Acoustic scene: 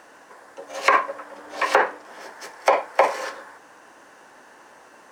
kitchen